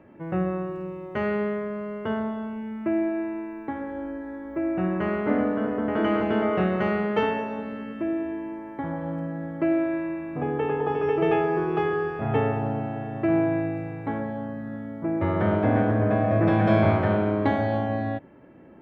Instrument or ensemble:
solo piano